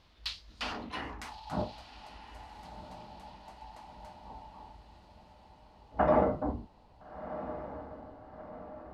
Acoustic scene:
kitchen